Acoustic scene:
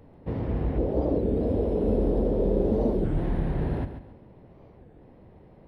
street